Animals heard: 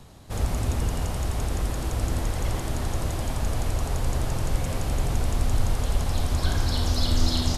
Ovenbird, Red-bellied Woodpecker